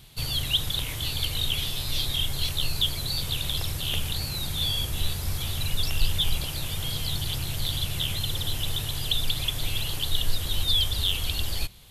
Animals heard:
Eurasian Skylark